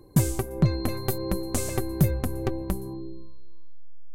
Hmasteraz130bpm FeelGoodTime D
feelgood, happy